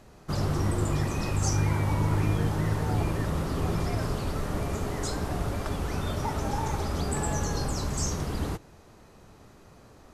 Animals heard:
Melodious Blackbird, Rufous-capped Warbler